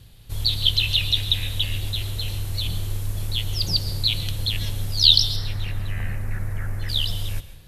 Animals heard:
Eurasian Skylark, Hawaii Amakihi